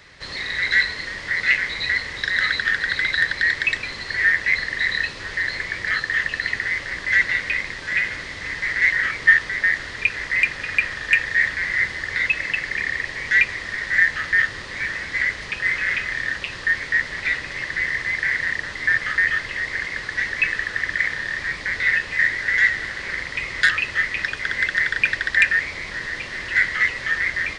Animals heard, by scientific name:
Boana bischoffi, Sphaenorhynchus surdus